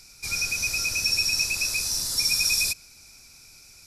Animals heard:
Thrush-like Wren, White-throated Toucan